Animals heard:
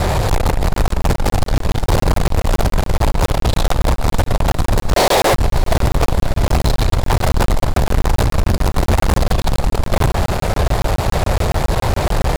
Black-throated Green Warbler, Hermit Thrush, Red-eyed Vireo